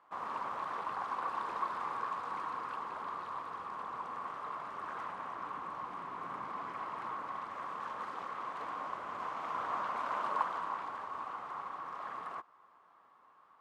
Close up recording of waves rolling into rocky beach. I was moving with the water a little as it rolled in and out to get detailed sounds of water, pebbles, etc. Recorded at Montana de Oro state park in California, USA. Very quick fade in and out, otherwise raw recording, no processing of any kind.